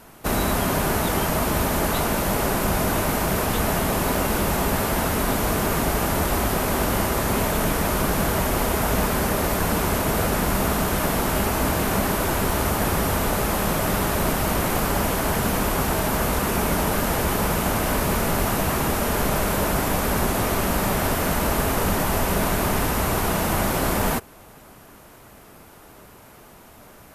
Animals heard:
Gray-crowned Rosy-Finch, White-crowned Sparrow